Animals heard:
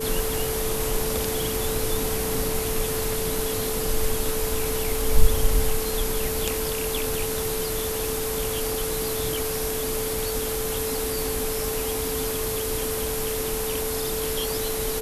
Eurasian Skylark, Hawaii Amakihi